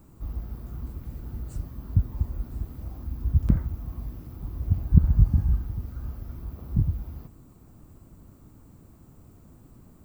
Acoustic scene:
residential area